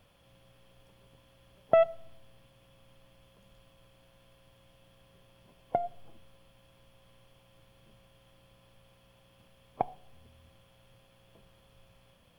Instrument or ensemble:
electric guitar